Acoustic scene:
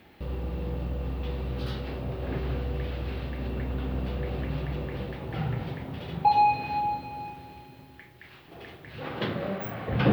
elevator